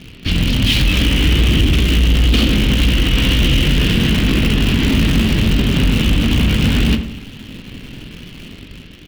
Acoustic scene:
elevator